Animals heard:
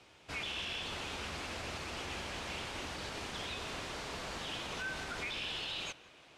Red-eyed Vireo, Red-winged Blackbird